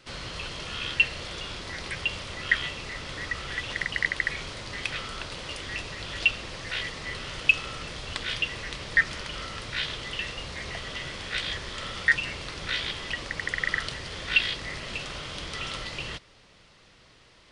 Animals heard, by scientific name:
Boana bischoffi, Scinax perereca, Sphaenorhynchus surdus